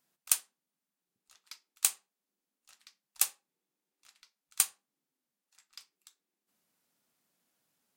Recording of a 9mm pistols mechanics using a Sony PCM m-10.